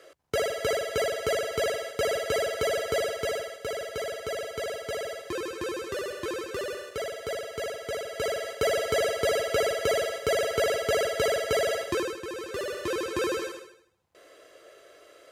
Atari 1040ste YM Arpeggio (145 bpm) to use in some track maybe?